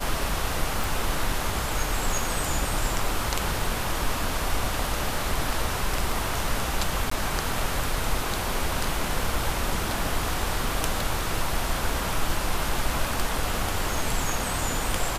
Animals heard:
Blackburnian Warbler